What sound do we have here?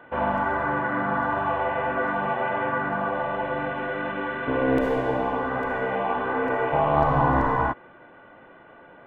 A dark ambient pad sound. Synthesized with a free vst instrument. Can be useful in different types of compositions